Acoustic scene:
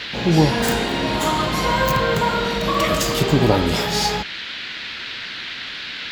cafe